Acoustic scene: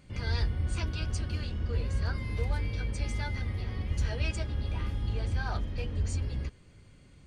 car